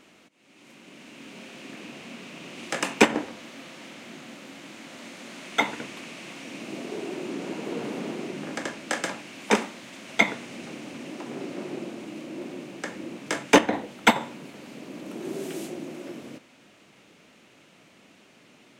20160416 wind.gust.door.01
Gusty wind knocks at door, Audiotechnica BP4025, Shure FP24 preamp, PCM-M10 recorder. Recorded near La Macera (Valencia de Alcantara, Caceres, Spain)
knock, howling, wind, ambiance, dreary, storm, gusty, field-recording, dark, bang, sinister, nature